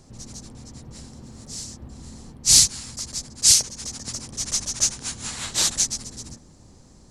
The sound was created by squeezing a tiny rubber bat.